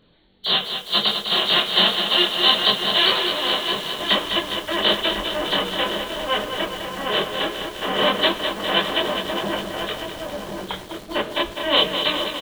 Meatle Chiar Sqeek 1
This is a squeak form a office chair.
Chair, Large, Office, Squeak